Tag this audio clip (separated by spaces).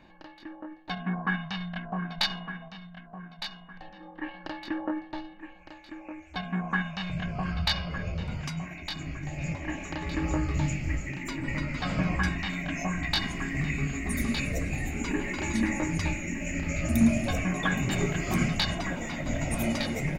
sound voice Stick fx Air drumstick delight looping muzak Schizoid Noise tambour